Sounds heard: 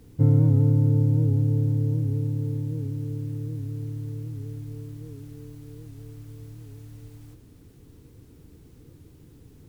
strum, guitar, plucked string instrument, musical instrument, music